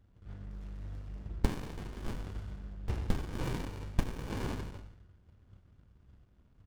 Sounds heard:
cutlery dishes